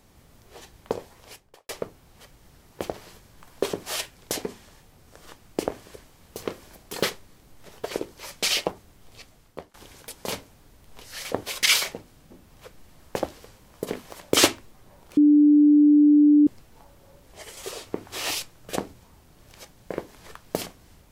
lino 13b sportshoes shuffle threshold
Shuffling on linoleum: sport shoes. Recorded with a ZOOM H2 in a basement of a house, normalized with Audacity.
footstep, footsteps, step, steps, walk, walking